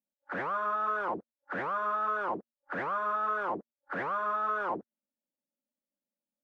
Alien Alarm
Big ole vocal flanger
space, warning, alarm, sci-fi, klaxon, siren, alert, alien, scifi